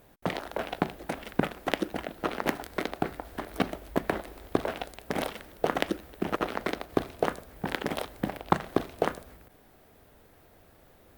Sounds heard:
run